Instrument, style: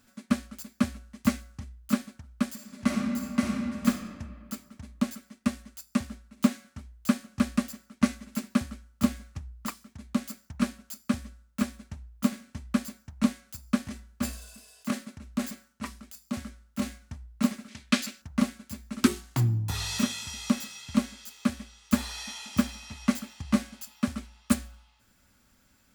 drum kit, neworleans